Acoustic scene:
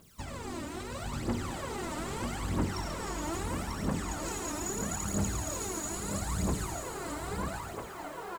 street